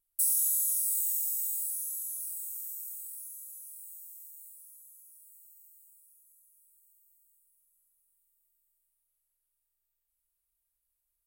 ss-purity crash
A high ringing percussion accent - very electronic
crash, electronic